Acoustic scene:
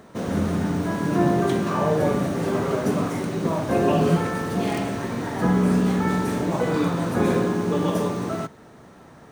cafe